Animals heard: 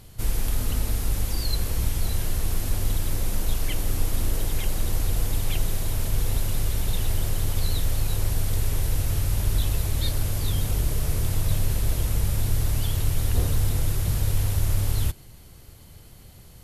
Hawaii Amakihi, Warbling White-eye